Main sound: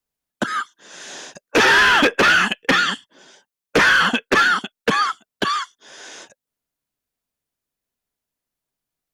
cough